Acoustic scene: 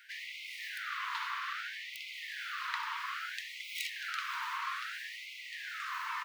residential area